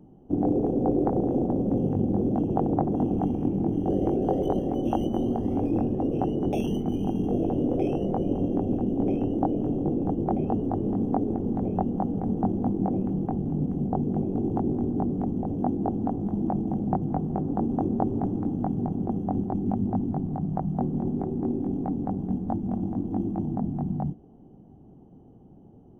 Tech Background
Background used for video games and movies.
Link me what you used it in.
ambient, background, creepy, cyberpunk, echo, reverb, sci-fi, technology, unearthly